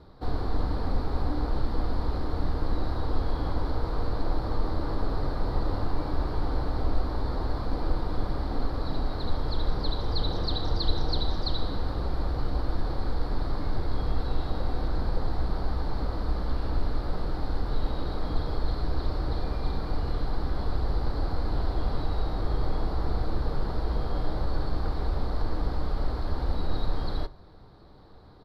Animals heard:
Black-capped Chickadee, Hermit Thrush, Ovenbird